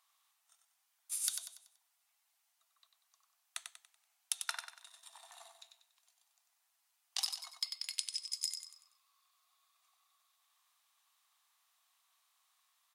Bottle Cap Pop
The sound of the cap being pried off of a beer bottle.
pop, cap, open, beer, bottle